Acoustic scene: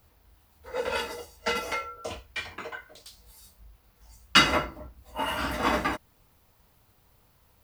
kitchen